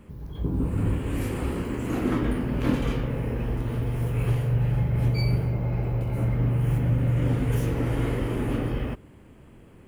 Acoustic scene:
elevator